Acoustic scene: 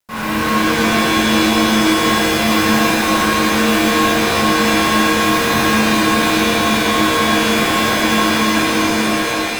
restroom